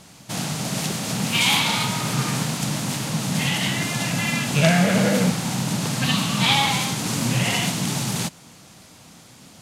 Flock of Sheep in Park (English Garden) in Munich
A flock of sheep (150-200 animals) in the middle of the park "Englischer Garten" in Munich. Used regularly there as lawn mowers.
Slowly approaching, surrounding me in the end of the recording.
Vocalisations from young and old animals, as well as movement in the gras.
ambience, animals, field-recording, nature, park, sheep